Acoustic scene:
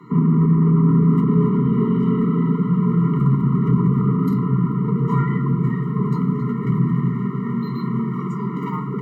bus